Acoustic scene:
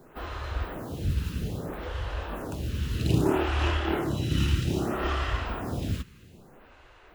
residential area